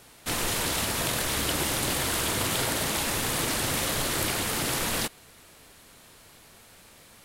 Rushing Stream Water
Elaine, Field-Recording, Koontz, Park, Point, University